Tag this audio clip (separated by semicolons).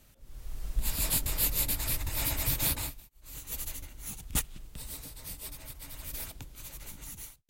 CZ; Czech; Pansk; Panska